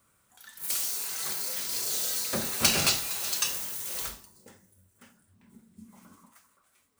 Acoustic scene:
kitchen